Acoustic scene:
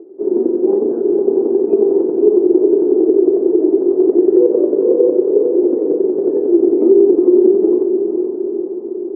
elevator